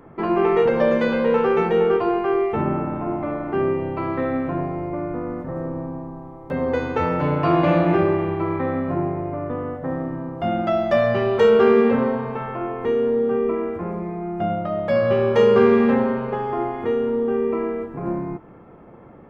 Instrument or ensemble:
solo piano